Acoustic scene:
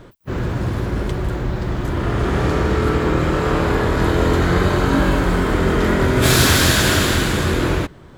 street